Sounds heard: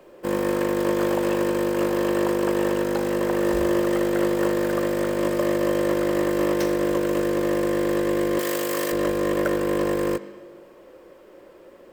coffee machine